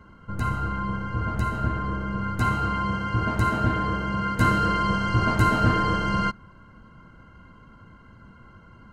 Futuristic High Tension
Intended for use in association with a film's soundtrack to aid in the creation of a sense of tension for the scenes in which it is used.
Created using a music notation software called Musescore. Edited using Mixcraft 5.
Synth, Tension, Music-Beds